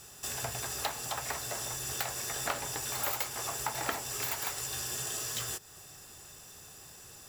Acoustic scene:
kitchen